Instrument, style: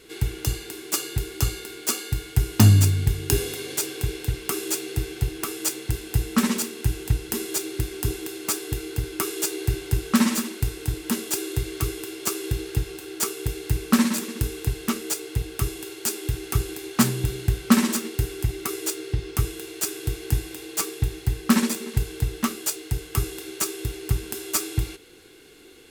drum kit, latin